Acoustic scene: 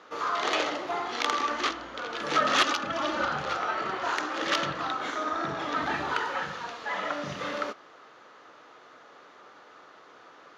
cafe